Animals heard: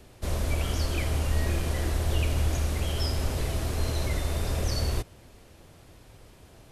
Gray Catbird